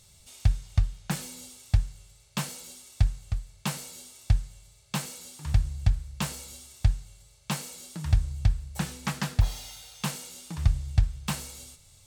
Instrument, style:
drum kit, rock